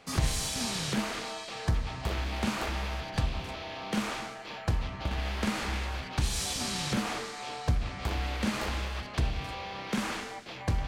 cyberpunk dump
Heavy percussive music part of a series of concept track series called "bad sector"
bass, cyberpunk, eguitar, electronic, futuristic, game, garbage, heavy, lofi, music, percussion, rhythm, sci-fi, synth